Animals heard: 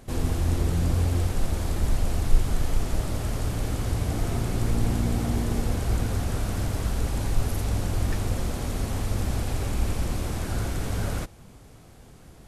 American Crow